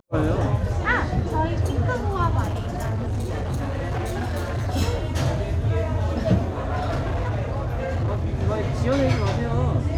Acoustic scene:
restaurant